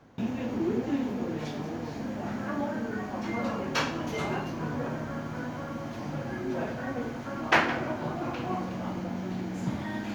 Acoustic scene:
crowded indoor